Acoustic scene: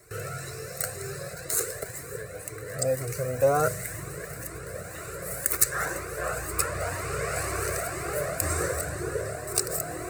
restaurant